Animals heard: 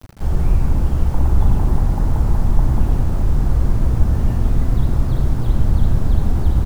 Eastern Wood pewee, Ovenbird, Red-eyed Vireo